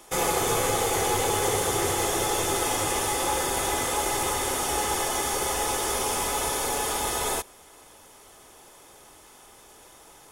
Toilet Flush Refill
FLUSH, REFILL, TOILET